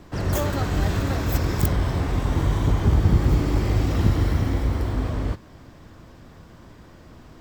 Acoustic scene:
street